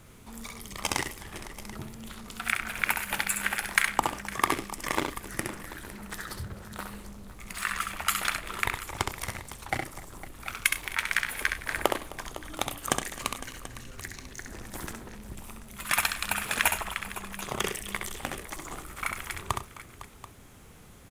eating and drinking dog
drinking, eating, drink, slurping, dog